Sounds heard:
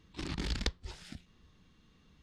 scissors, domestic sounds and home sounds